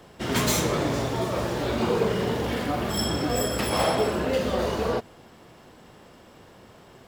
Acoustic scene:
restaurant